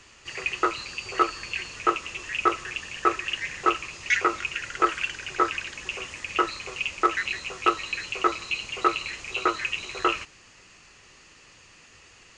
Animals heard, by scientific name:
Boana bischoffi, Boana faber, Boana leptolineata, Elachistocleis bicolor, Sphaenorhynchus surdus